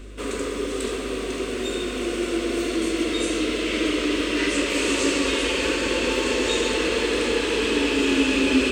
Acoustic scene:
subway station